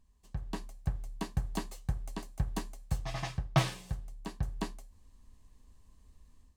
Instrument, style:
drum kit, latin